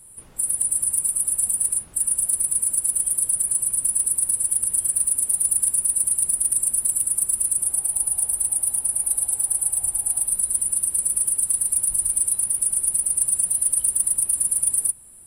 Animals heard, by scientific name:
Tettigonia viridissima